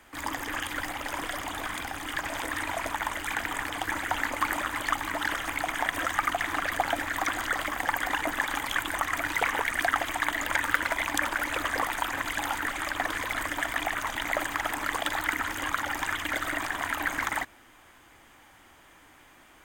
Using advanced audio techniques and some clever audio manipulation I created this great water flow with two channels that blend to create a fantastic creek flow sound.